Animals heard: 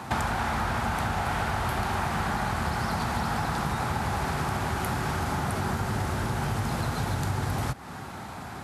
American Goldfinch, Common Yellowthroat